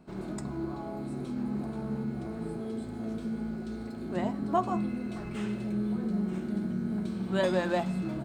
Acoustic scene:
restaurant